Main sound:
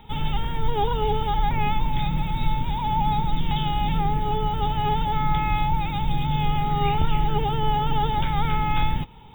mosquito